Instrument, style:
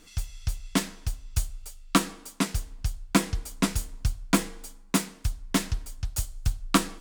drum kit, rock